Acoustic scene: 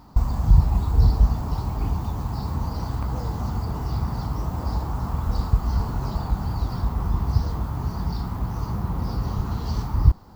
park